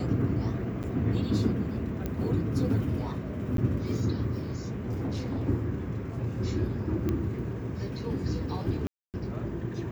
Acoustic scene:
subway